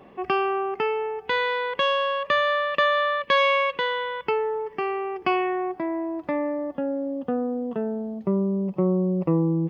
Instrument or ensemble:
electric guitar